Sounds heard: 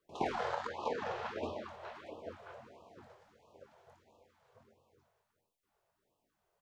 thunder, thunderstorm